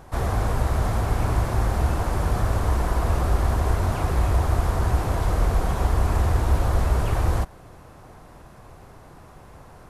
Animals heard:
Gray Catbird